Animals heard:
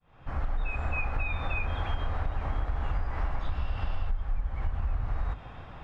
Black-capped Chickadee, Gray Catbird, Red-winged Blackbird, Tufted Titmouse